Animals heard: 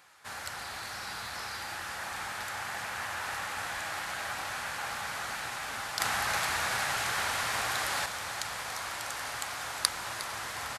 Common Yellowthroat